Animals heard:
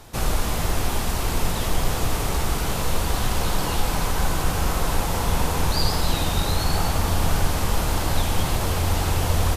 Blue-headed Vireo, Eastern Wood pewee